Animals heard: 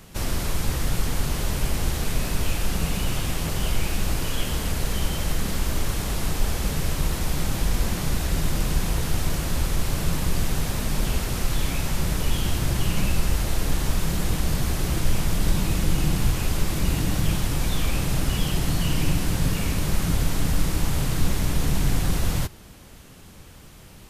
Black-throated Green Warbler, Scarlet Tanager